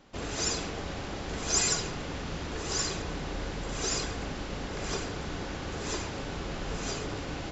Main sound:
slide rail